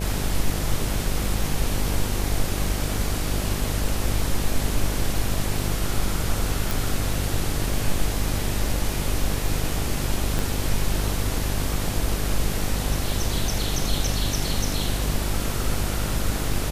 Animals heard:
Black-throated Green Warbler, Ovenbird